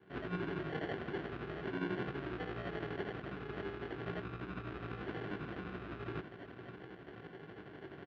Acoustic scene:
cafe